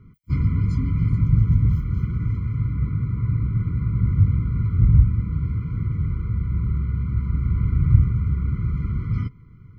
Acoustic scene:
car